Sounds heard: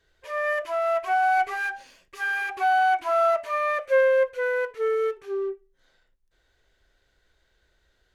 wind instrument and woodwind instrument, musical instrument, music